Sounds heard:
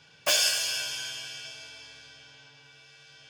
hi-hat, cymbal, percussion, musical instrument, music